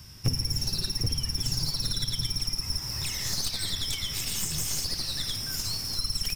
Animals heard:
Chestnut Weaver, Red-backed Scrub-Robin